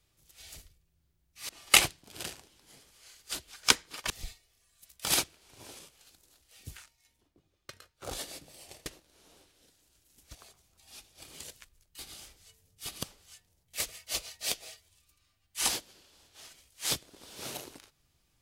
Natural Sandy Soil Dirt Spade Shovel Digging Scraping
Shovel digging around in sandy dirt. Great for grave digging scenes. Also includes some falling dirt sounds.
sfx, soundeffects, sound, fx